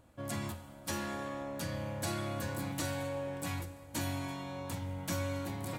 acoustic gutar
funny, free, acustic, gutar